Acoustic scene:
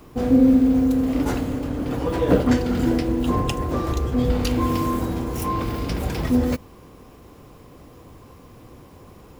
restaurant